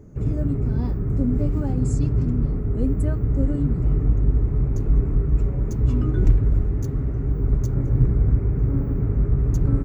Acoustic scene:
car